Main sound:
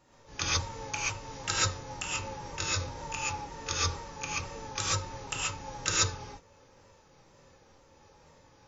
valve